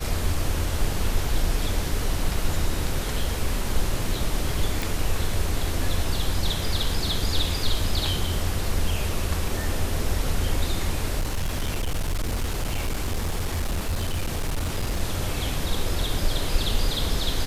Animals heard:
Ovenbird, Red-eyed Vireo